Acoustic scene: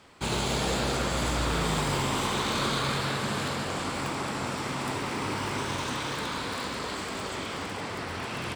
street